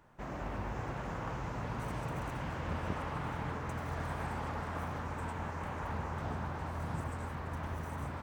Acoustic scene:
street